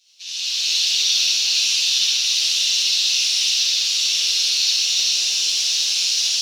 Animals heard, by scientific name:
Thopha saccata